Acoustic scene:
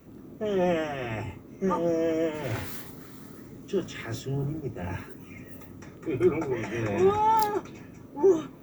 car